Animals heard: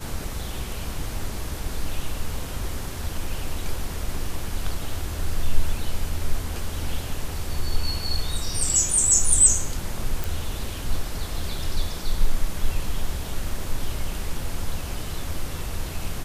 Black-throated Green Warbler, Blackburnian Warbler, Ovenbird, Red-eyed Vireo